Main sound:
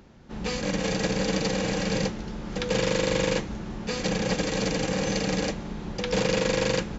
slide rail